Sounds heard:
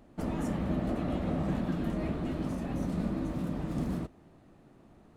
vehicle